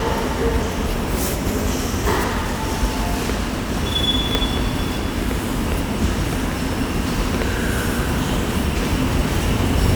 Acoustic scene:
subway station